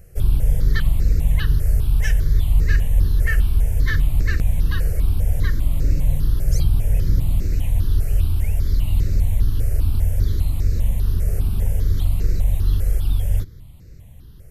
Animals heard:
Erckel's Francolin, Eurasian Skylark, Hawaii Amakihi